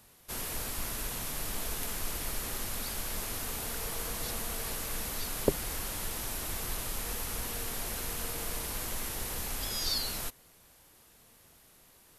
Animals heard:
Hawaii Amakihi